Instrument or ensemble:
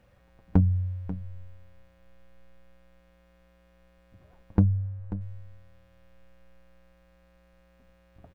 electric guitar